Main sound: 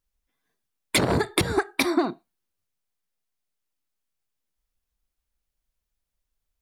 cough